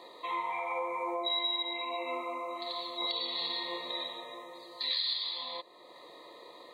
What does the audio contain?
Guitar Metallic Granulated
This could be used (for example) as a sci-fi bed or other background.
This sound was created using a guitar recording, modified with the USSS Tools for the pure data programme. I granulated it and did other things but I can't remember what.
fi, metallic, guitar, mysterious, sci-fi, sci, scifi